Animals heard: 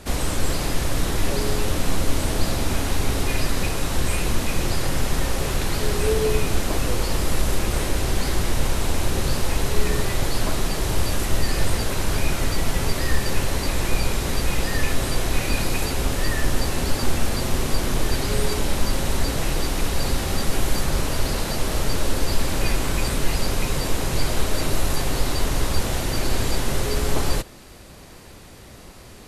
White-tipped Dove